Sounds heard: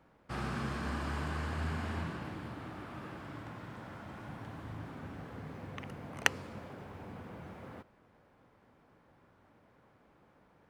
traffic noise and roadway noise, motor vehicle (road), vehicle